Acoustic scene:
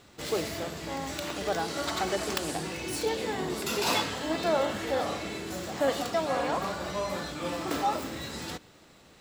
restaurant